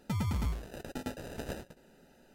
A nice short loop crushed down to 8bit rage-quality
rage, crush, drum, loop, 8bit